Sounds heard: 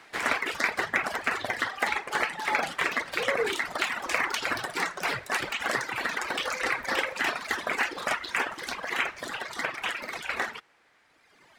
applause, human group actions